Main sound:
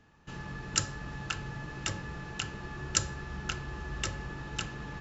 valve